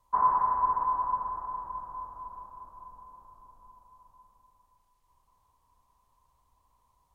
Sonar hits submarine. Inspired by the german movie "Das Boot" (1981).